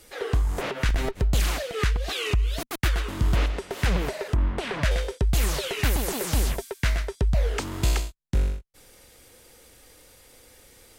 Laser Like Beat 1
A beat that contains laser-like sounds.
Complex, High-Q, Laser, Synth